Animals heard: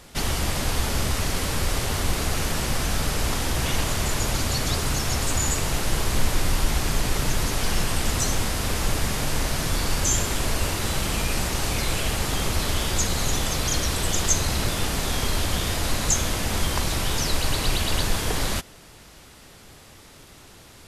Crimson-fronted Parakeet, Rufous-capped Warbler